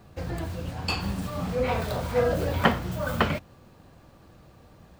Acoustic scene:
restaurant